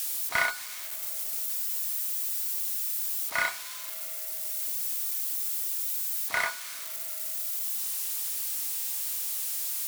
Impact wrench - Ingersoll Rand 5040t - Start against metal 4
Chicago Pneumatic model A impact wrench started four times against a sheet of metal.